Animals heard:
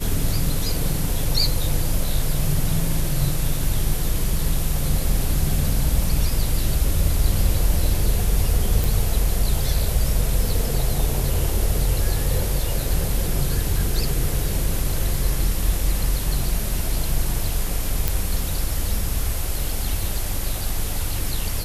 Eurasian Skylark, Hawaii Amakihi